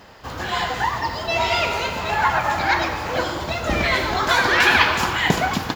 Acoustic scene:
park